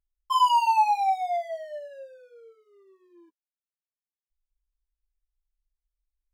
A falling or dropping sound.
bleep, fall, drop, bloop